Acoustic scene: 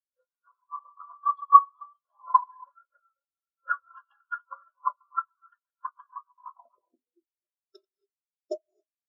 restroom